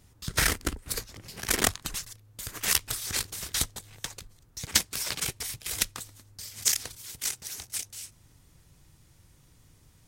siscors cutting paper
Recording of metal scissors cutting through paper.
cutting, paper, scissors